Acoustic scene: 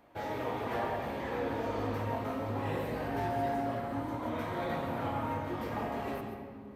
crowded indoor